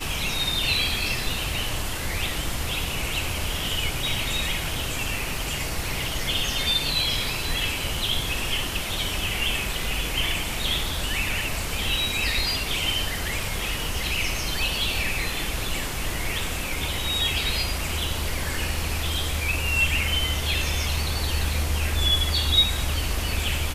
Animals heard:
American Robin, Hermit Thrush, Hermit Warbler